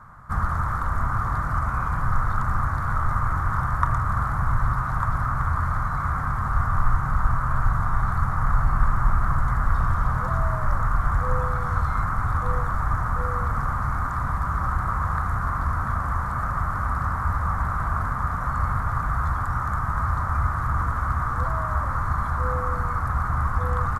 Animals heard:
Common Grackle, Mourning Dove